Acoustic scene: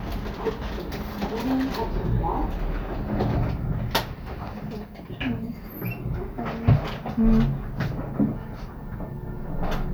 elevator